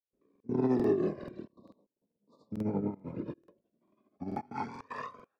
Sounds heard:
animal